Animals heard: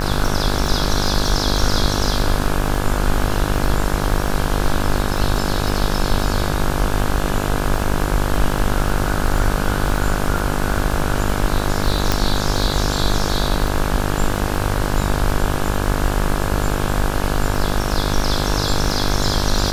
American Crow, Ovenbird